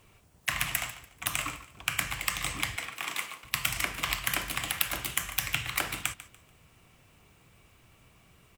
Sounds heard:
keyboard typing